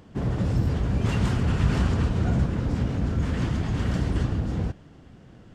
Field recording of train sounds
field-recording, railway, train